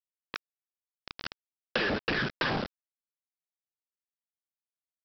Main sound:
cough